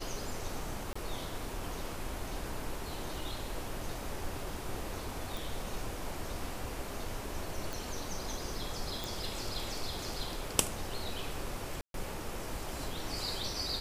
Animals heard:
Blue-headed Vireo, Common Yellowthroat, Ovenbird, Yellow-rumped Warbler